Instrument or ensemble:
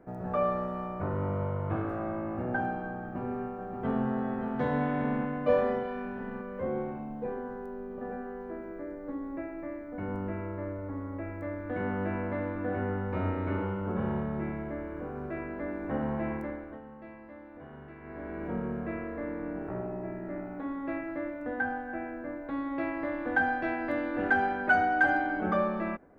solo piano